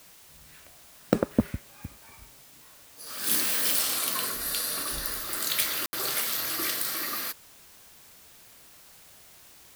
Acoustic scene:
restroom